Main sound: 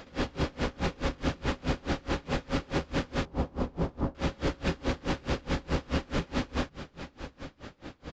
slide rail